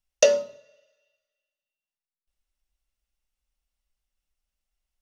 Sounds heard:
cowbell, bell